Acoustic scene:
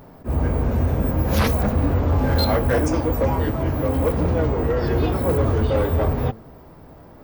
bus